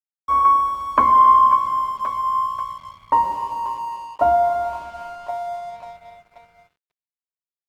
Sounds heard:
piano, keyboard (musical), musical instrument, music